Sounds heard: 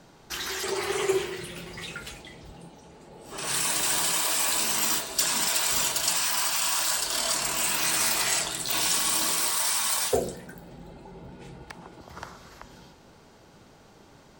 running water, toilet flushing